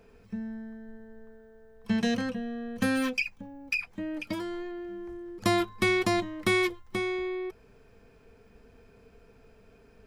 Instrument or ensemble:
acoustic guitar